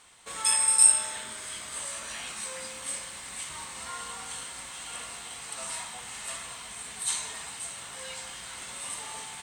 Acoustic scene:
cafe